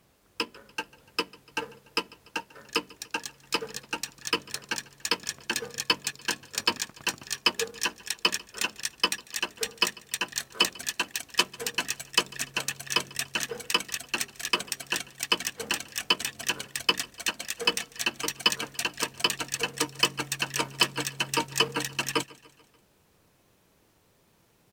20090405.tictac.mix
tic, anxiety, clock, tac, machine